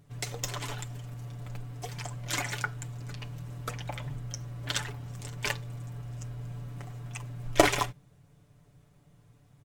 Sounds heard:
liquid